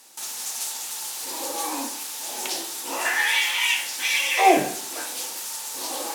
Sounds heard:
bathtub (filling or washing), cat, domestic animals and pets, animal, domestic sounds and home sounds